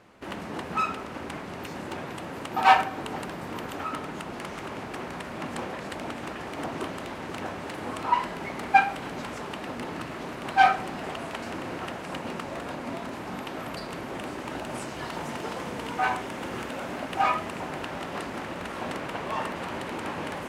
Screeching subway entrance escalator. You also hear the handle moving. Made me think of sounds in an abandoned industrial site. This is late night so not many people around anymore. Recorded with a Nagra Ares-M and the Nagra NM-MICS-II stereo mic.